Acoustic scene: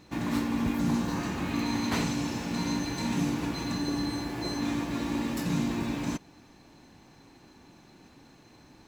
cafe